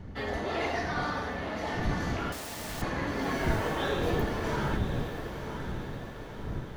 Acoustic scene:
crowded indoor